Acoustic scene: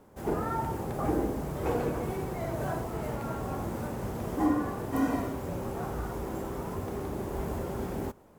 restaurant